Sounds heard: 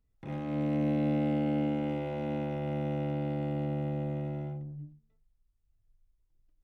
bowed string instrument, musical instrument, music